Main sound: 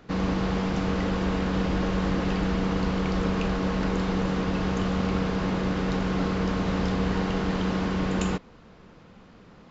pump